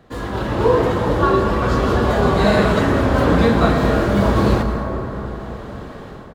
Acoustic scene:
cafe